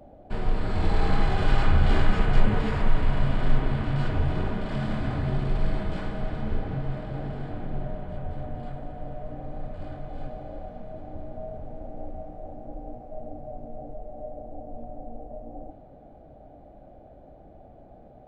made with vst instruments
noise, background, futuristic, emergency, drone, deep, machine, bridge, soundscape, impulsion, drive, ambient, space, ambience, pad, effect, starship, spaceship, dark, future, sci-fi, electronic, fx, Room, hover, energy, rumble, engine, atmosphere, sound-design